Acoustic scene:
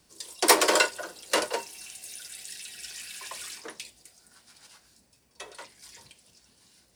kitchen